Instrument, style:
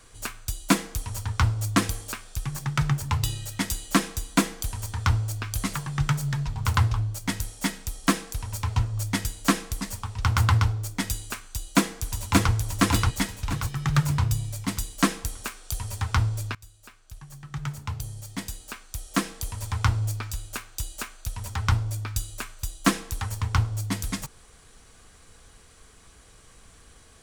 drum kit, latin